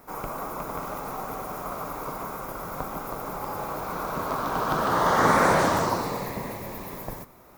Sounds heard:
cricket, insect, wild animals, animal